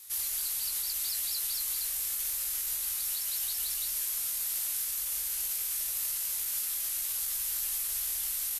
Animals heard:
Hawaii Amakihi